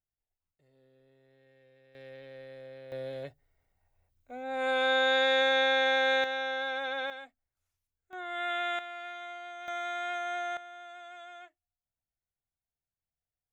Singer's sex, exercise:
male, long tones